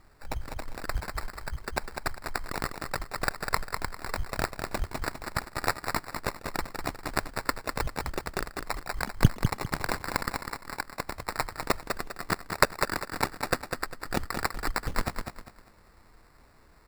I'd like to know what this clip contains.
Nutshake DRY
This is me shaking 5 hazelnuts in my hands. Sounds a bit like dice. There is a processed version of this raw recording as well.
hand, nut, percussion, hazelnut, dry, hands, dice, nuts, shake